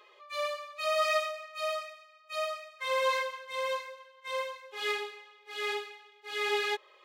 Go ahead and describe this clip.
Orchestral Strings
Electronic violin sound, short stabs, unprocessed, slightly tweaked from a Garageband preset.
strings, electronica, synth